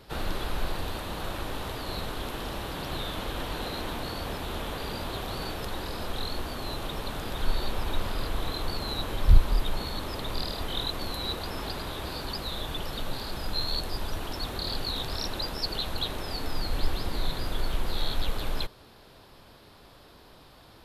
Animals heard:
Eurasian Skylark